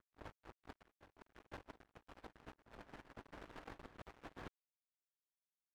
Recording of the doors releasing and locking while at a station on a tilt train.
Recorded using the Zoom H6 XY module.